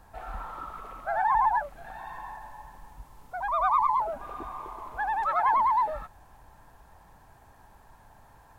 canadian loons
Recorded from a canoe on a lake near Smithers, British Columbia. Zoom H4N recorder, on board stereo mic. Volume raised on clip.